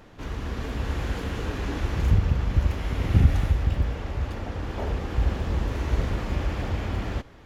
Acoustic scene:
street